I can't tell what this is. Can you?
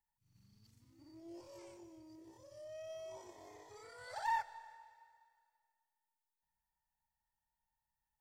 Processed Exuberant Yelp Howl 5
A time-stretched and reversed version of the Expressive Moan in my Sled Dogs in Colorado sound pack. The original sound file was the happy cry of an Alaskan Malamute. Recorded on a Zoom H2 and processed in Peak Pro 7.